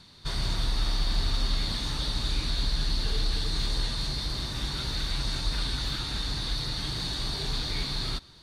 Dusk with crickets
Recorded from my balcony at dusk. I live in front of a forest
insects, field-recording